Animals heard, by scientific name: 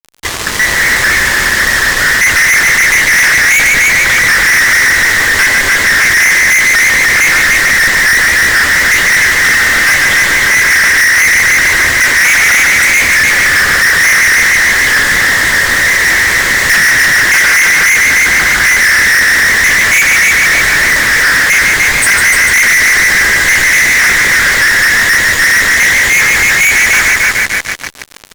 Boana bischoffi